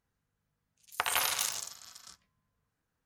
Coin Drop
Close mic recording of multiple coins dropping onto a desk or a hard surface. Recorded with Shure SM57.
cash, clang, close-mic, Coins, drop, hard-surface, metal, money